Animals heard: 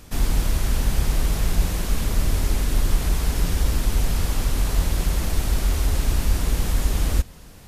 Blackburnian Warbler